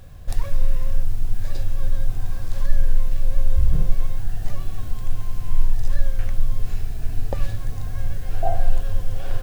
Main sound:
mosquito